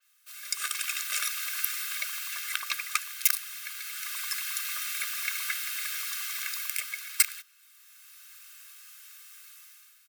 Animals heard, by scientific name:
Poecilimon jonicus